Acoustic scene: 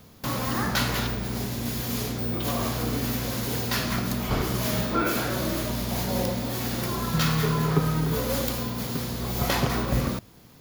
cafe